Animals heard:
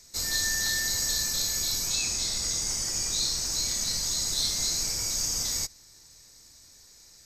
Cinereous Tinamou, Hauxwell's Thrush